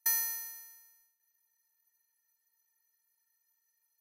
16 virus kit d#2
Exotic Electronic Percussion 8